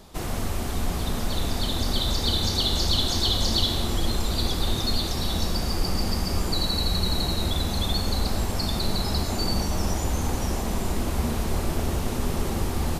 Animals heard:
Ovenbird, Winter Wren